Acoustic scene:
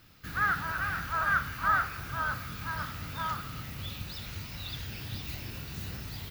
park